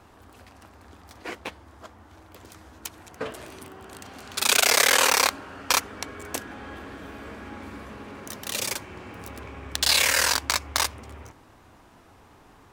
masking tape handling pull stretch tape outside light traffic bg
pull, tape, stretch, masking, handling